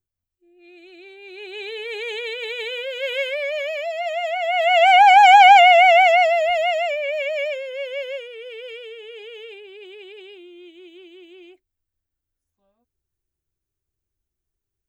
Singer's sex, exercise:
female, scales